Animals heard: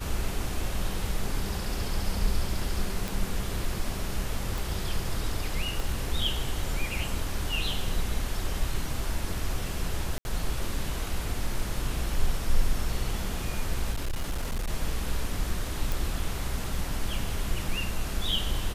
Black-throated Green Warbler, Blackburnian Warbler, Chipping Sparrow, Scarlet Tanager